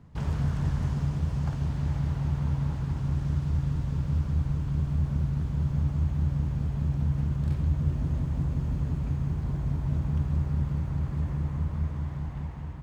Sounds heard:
engine starting, accelerating and revving and vroom, motor vehicle (road), vehicle, engine